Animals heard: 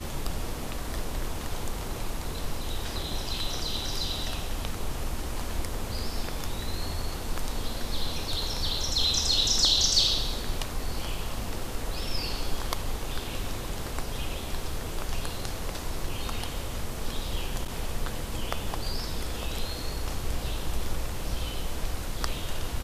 Eastern Wood pewee, Ovenbird, Red-eyed Vireo